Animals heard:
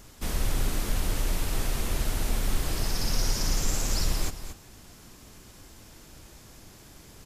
Golden-crowned Kinglet, Northern Parula